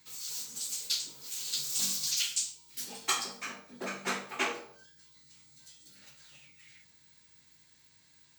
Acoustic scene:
restroom